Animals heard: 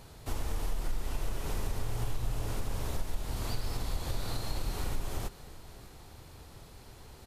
Eastern Wood pewee, Pine Warbler